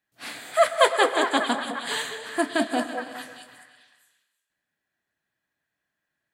Female Evil Laugh 2
Female laughs with delay and reverb
Recordists Peter Brucker / recorded 4/17/2018 / condenser microphone / edited in Logic Pro X / performer E. Jones
ghosts, laughing, sinister, voice